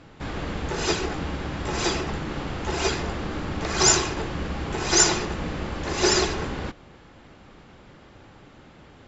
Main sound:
slide rail